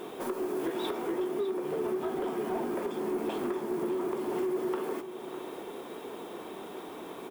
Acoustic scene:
park